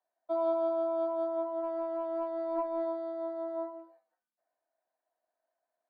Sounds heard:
wind instrument and woodwind instrument, musical instrument, music